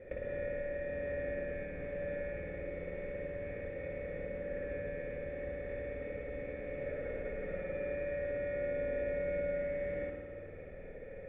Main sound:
pump